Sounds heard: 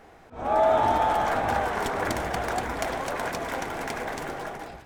crowd, human group actions